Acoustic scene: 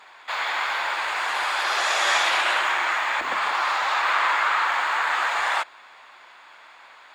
street